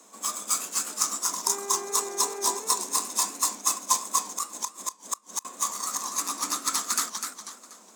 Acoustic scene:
restroom